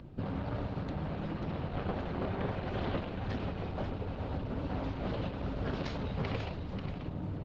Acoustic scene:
bus